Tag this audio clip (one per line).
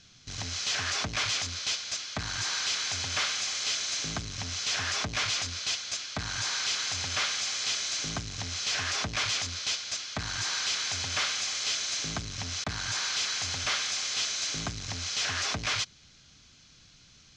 beats
effected
processed